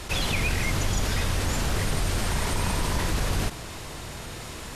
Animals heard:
Buff-throated Saltator